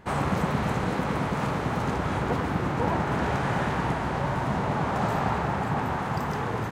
Recorded outside Louisville city hall next to the courthouse. Recorded around 9am on 1/30/2018. Recorded with a Sound Devices MixPre-3 with two Rode NT5's in a X-Y setup at an angle to emphasize the sound of footsteps on the sidewalk.